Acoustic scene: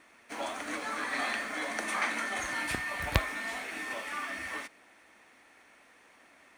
cafe